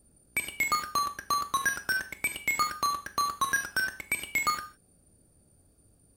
Nano Loop - Square 6
I was playing around with the good ol gameboy.... SOmethinG to do on the lovely metro system here in SEA ttle_ Thats where I LoVe.....and Live..!
gameboy, videogame, chiptunes, nanoloop, 8bit, drumloops